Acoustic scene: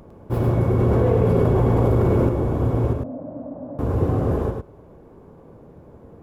subway